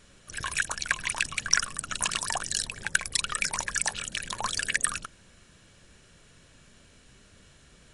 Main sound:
stream or river